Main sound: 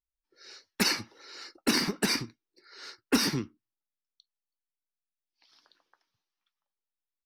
cough